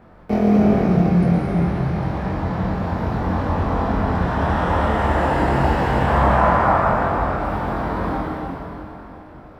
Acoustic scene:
residential area